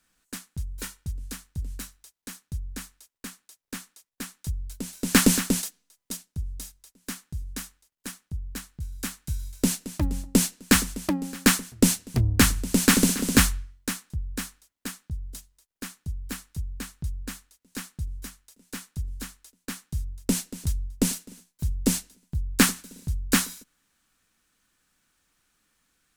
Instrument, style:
drum kit, neworleans